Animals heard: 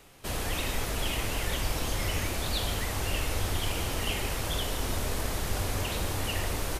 Black-headed Grosbeak, Hermit Warbler